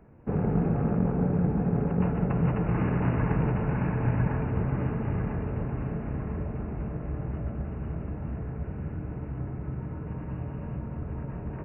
slow dark granulated drone sound with lots of delay and reverb, not much low tones
spooky, dark, drone, menacing